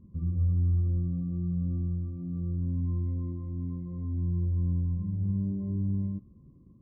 pad loop 0061 100bpm
pad soundscape loop 100bpm
100bpm, loop, pad, soundscape